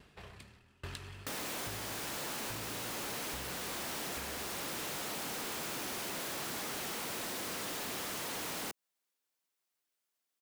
Concrete demolition
This is a Case front-loader/backhoe loading up concrete that was just broken up and loading it to a nearby dump truck. There are a couple workers using shovels and speaking a little bit of Spanish I think. Unedited. No effects.
Equipment: Rode NT3 to Sound Devices 702.
back-hoe, backhoe, concrete, concrete-demolition, construction, field-recording, raw, urban, workers